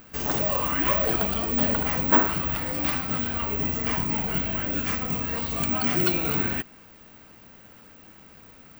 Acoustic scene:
restaurant